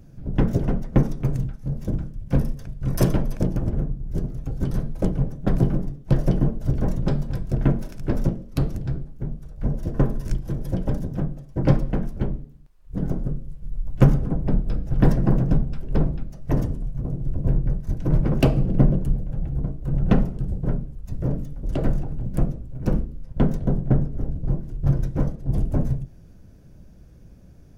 wheelbarrow push on bumpy ground no dirt just clean rattle- steady and more random
recorded with Sony PCM-D50, Tascam DAP1 DAT with AT835 stereo mic, or Zoom H2
bumpy, random, clean, push, wheelbarrow, just, dirt, rattle, steady, more, no, ground